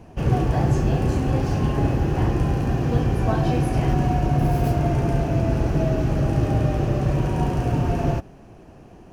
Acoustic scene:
subway